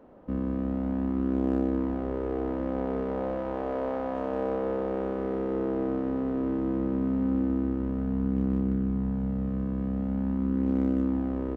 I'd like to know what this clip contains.
Scifi Microbrute 12
From the series of scifi drones from an Arturia Microbrute, Roland SP-404SX and sometimes a Casio SK-1.
drone, dronesoundtv, microbrute, sci-fi, scifi, synthesizer